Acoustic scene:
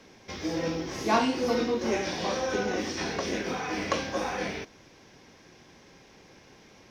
restaurant